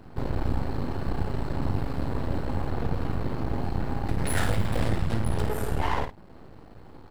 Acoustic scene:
elevator